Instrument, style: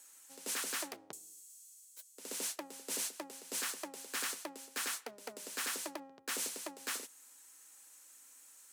drum kit, soul